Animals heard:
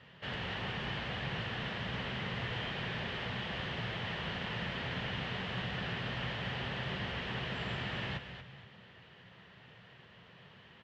Brown Creeper